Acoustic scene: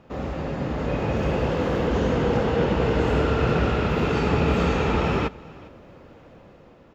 subway station